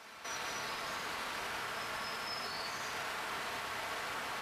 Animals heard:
Black-throated Green Warbler, Ovenbird